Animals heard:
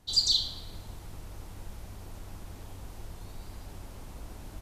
Hermit Thrush, Ovenbird